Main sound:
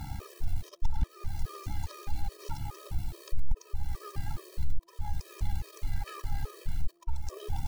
mosquito